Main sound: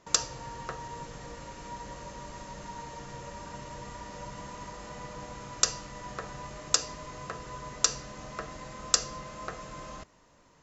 valve